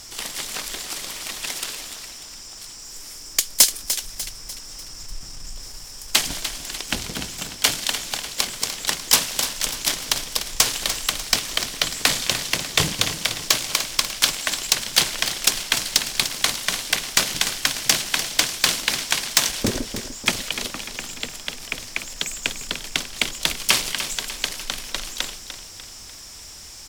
Tree, leaves, shaking, rhythms, hitting, drumming, field, summer day, NOTL, 10
Various sounds from tree branches (2010). Sony M10.
branches, leaves